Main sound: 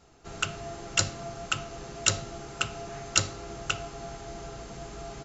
valve